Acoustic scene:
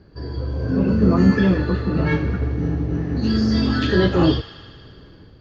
cafe